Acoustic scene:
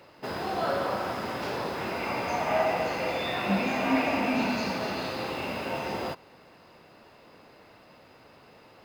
subway station